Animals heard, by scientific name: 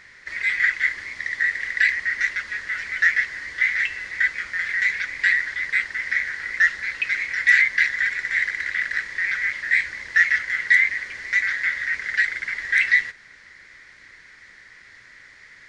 Boana bischoffi, Sphaenorhynchus surdus